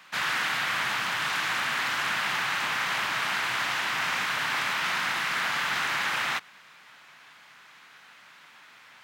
sea and wind
Well, if you look on the geotag of this recording you can see, that I´ve been there before and again it was soo early in the morning and there were soo may seabirds: just not saying or singing anything. Instead the distant sea, wind in the forest and all that sounding pretty whitenoisish. MKH 60 microphones into Oade FR-2le.
field-recording, wind, sea, waves, denmark